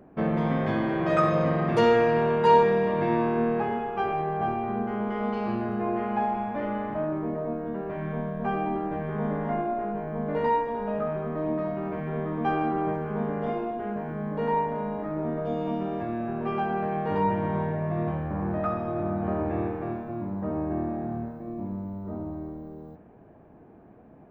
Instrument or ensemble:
solo piano